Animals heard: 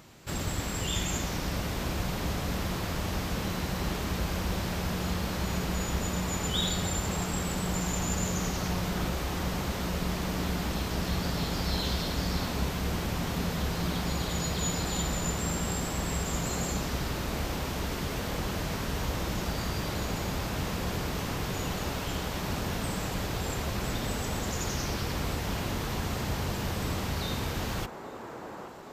Black-throated Green Warbler, Blue-headed Vireo, Golden-crowned Kinglet, Ovenbird